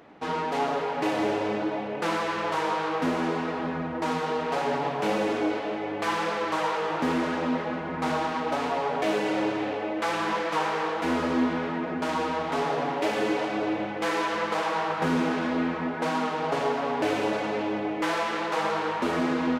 Modular synth loop
Modular synth with looping notes and gradual detuning